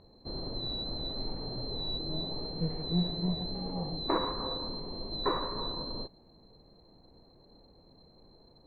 Even lower pitch mosquito sound
This is a version of the sound that (if you're over 25) you CAN hear. It's called Mosquito. They've been using it as a silent deterrent in the UK to clear streets of teenagers... Hmmmm. Makes you wonder. Not a great sound sample, but horrible to listen to and a reminder to us all of the power of sound. And the invisibility of it. kj
teenager, mosquito